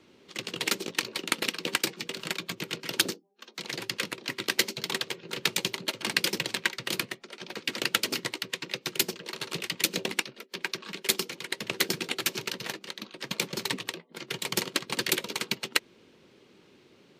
This is the sound of typing on a desktop computer. I begin pressing random keys at first, then I begin to use 10-finger typing. This sound has been recorded with an iPhone 4s and edited with gold wave.